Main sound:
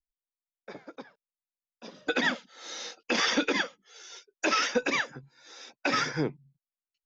cough